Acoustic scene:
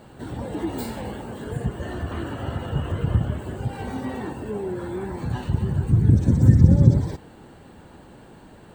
residential area